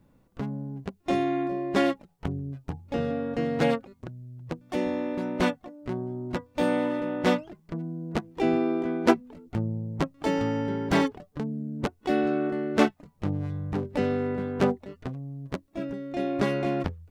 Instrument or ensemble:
acoustic guitar